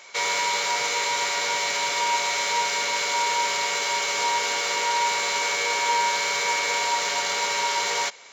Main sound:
pump